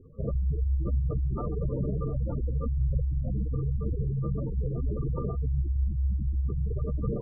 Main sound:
fan